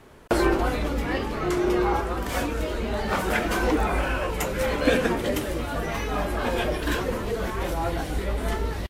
Background Noises - This is the sound of background noise in a restaurant.